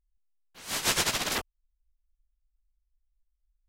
Retro video game sfx - Spinning toss
A good sound for some kind of attack
8-bit, arcade, atari, bfxr, chip, chipsound, game, labchirp, lo-fi, retro, video-game